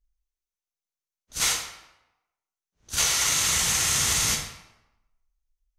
Household - Aerosol -Can - Spray
Close up recording of multiple deodorant sprays
Aerosol, air, burst, can, deodorant, spray, spraycan